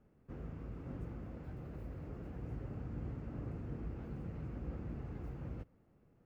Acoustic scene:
subway